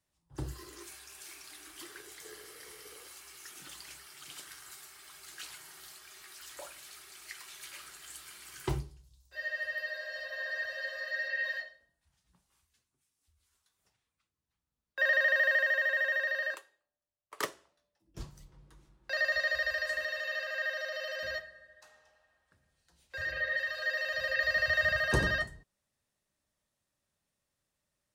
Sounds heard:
bell ringing, door open close, running water